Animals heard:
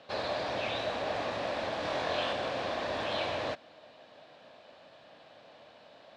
Common Yellowthroat, Red-eyed Vireo